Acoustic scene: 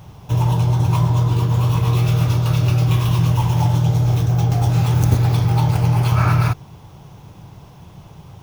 restroom